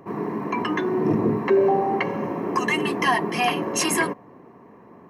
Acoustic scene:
car